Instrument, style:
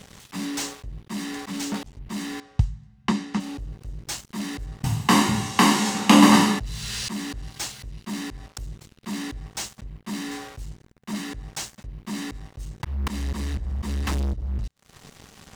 drum kit, rock